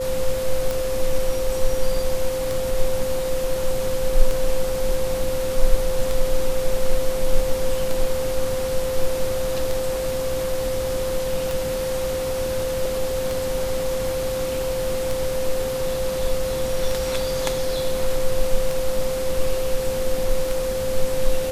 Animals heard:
Black-throated Green Warbler, Ovenbird